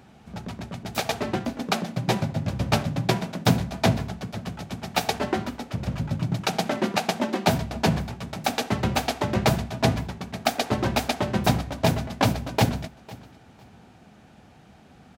Action Percussion Variations (120 BPM)
Percussion for action or dramatic films. 120 BPM
120bpm, Cinematic, Drums, Action, Percussion, Film